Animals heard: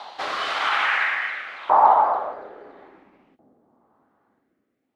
Ovenbird